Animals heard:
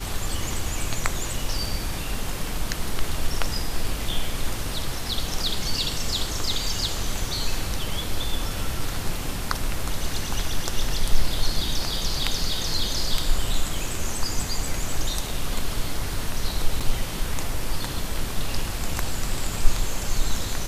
American Robin, Black-and-white Warbler, Ovenbird, Rose-breasted Grosbeak, Unknown